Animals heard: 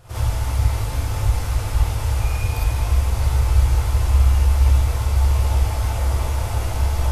Blue Jay